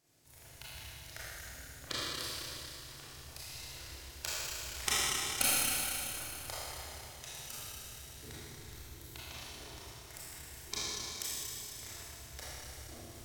village furnace crackle firewood
In a clay stove in the village